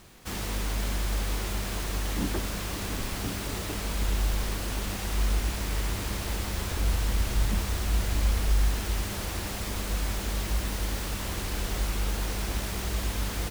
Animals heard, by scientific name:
Stenobothrus stigmaticus